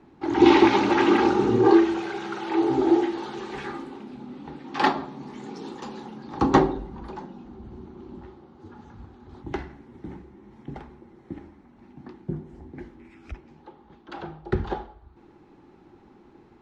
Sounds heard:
door open close, footsteps, light switch, toilet flushing